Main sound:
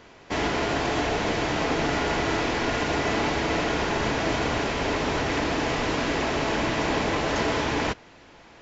fan